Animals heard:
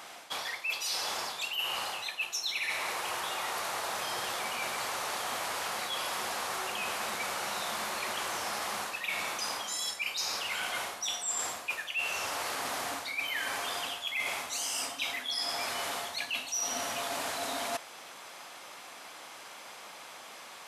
Gray Catbird, Ovenbird, Yellow Warbler